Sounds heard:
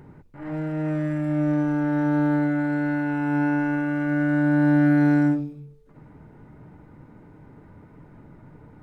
bowed string instrument, musical instrument, music